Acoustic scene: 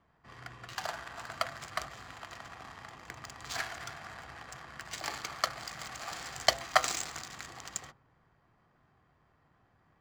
kitchen